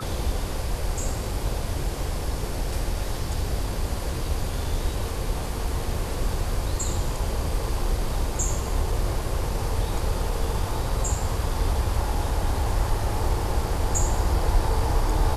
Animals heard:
unidentified bird